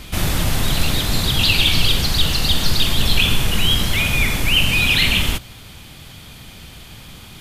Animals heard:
Ovenbird, Red-eyed Vireo, Rose-breasted Grosbeak